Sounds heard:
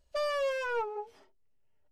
wind instrument and woodwind instrument, musical instrument, music